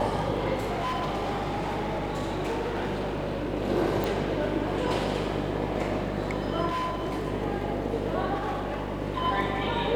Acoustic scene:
subway station